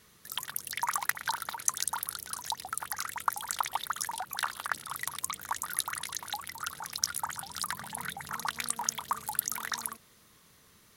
Single Small Fountain Recorded with Zoom H4